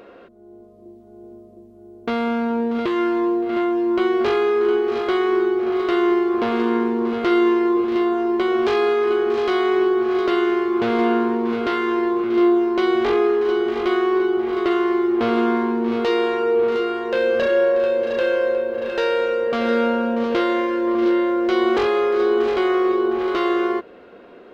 s dist epiano phrase appr110bpm
Several repetitions of single phrase played on my Casio synth.
Tempo is approx. 110 bpm.
distorted, distortion, echo, epiano, melody, piano, violent